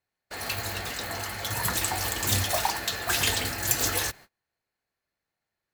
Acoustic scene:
kitchen